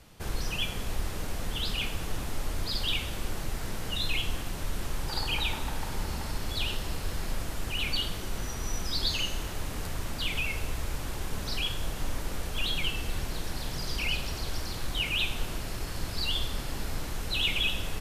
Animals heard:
Black-throated Green Warbler, Ovenbird, Pine Warbler, Red-eyed Vireo